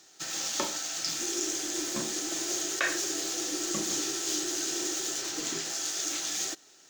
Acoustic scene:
restroom